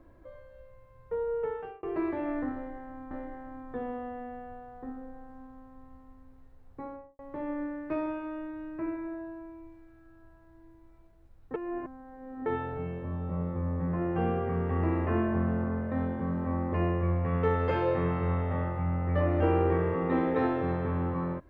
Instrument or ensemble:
solo piano